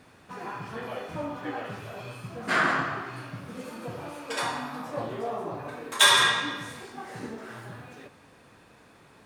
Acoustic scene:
crowded indoor